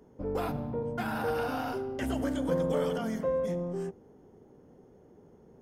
cyber kanye not kanye
i used asotus sad piano with hittalyxs vocal stem
asotus, hittalyxs, piano, sad, wicked, world